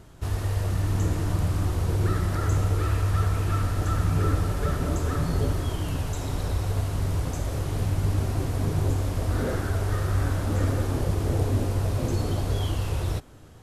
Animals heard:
American Crow, Eastern Towhee